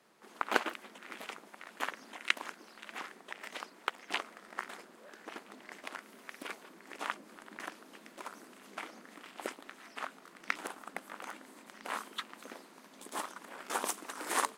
Walking on a Gravel Path by the Sea
Walking along a gravel path on the sea-shore to my car, several types of gravel were traversed.
crunch, dirt, field-recording, foley, foot-steps, gravel, path, stereo, stones, walk, walking